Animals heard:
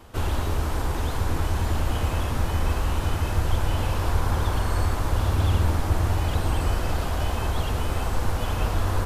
Red-breasted Nuthatch, Red-eyed Vireo